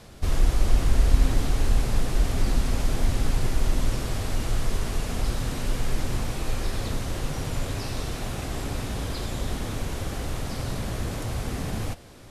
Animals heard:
American Goldfinch